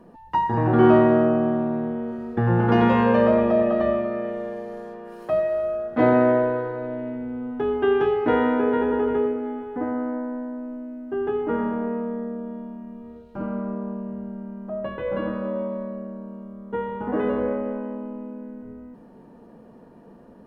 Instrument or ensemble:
solo piano